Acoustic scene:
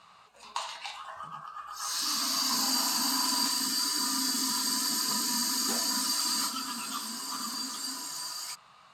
restroom